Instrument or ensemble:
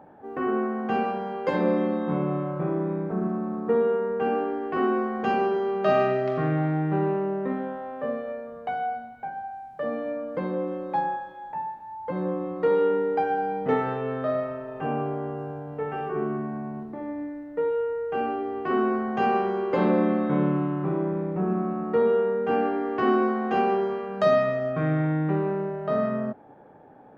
solo piano